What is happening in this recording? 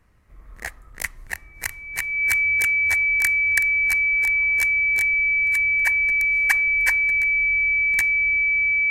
mySound AMSP 02
Sounds from objects that are beloved to the participant pupils at the Ausiàs March school, Barcelona. The source of the sounds has to be guessed.
AusiasMarch, Barcelona, CityRings, mySound, Spain